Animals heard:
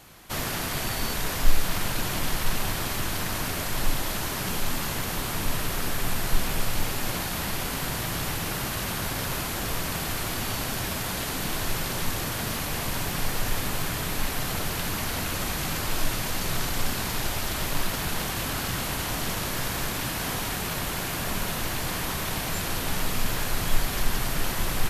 White-crowned Sparrow, unidentified bird